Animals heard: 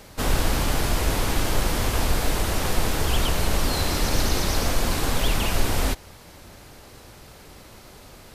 Black-throated Blue Warbler, Red-eyed Vireo